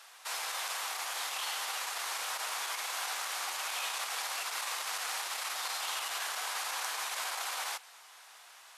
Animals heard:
Red-eyed Vireo